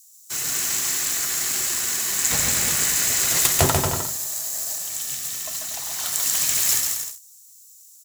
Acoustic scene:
kitchen